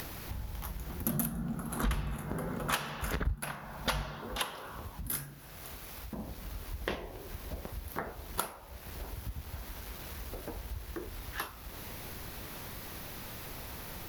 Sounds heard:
door open close, footsteps, light switch